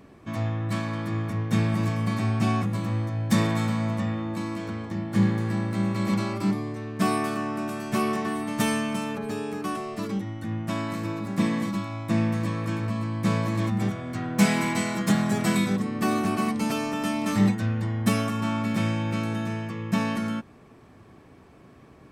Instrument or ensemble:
acoustic guitar